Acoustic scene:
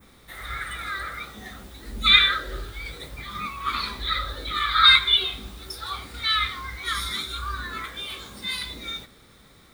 residential area